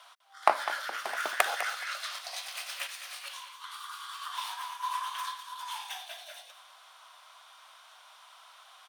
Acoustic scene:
restroom